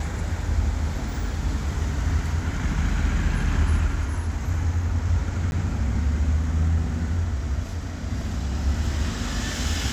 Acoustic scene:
street